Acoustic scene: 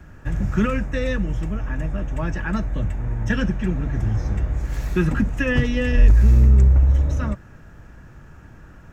car